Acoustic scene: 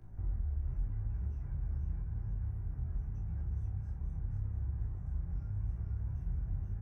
car